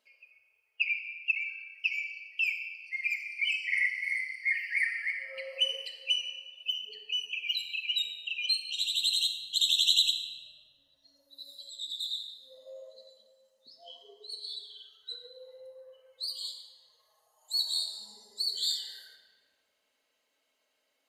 A clean recording of a single bird with a delightful song chirping. An occasional other bird or two joins in. Also a morning dove can be heard softly once or twice.